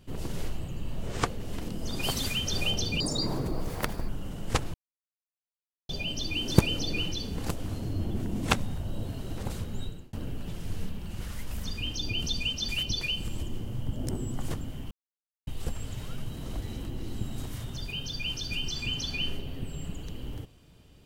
Flag Flapping and Birds 1
Birds and nature ambience throughout recording.